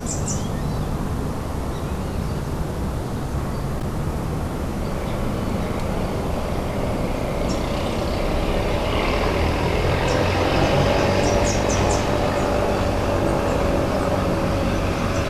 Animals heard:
Rufous-capped Warbler